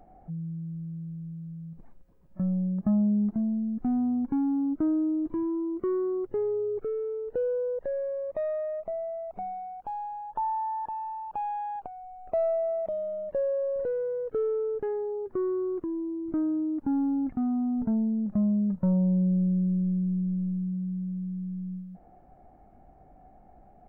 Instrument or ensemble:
electric guitar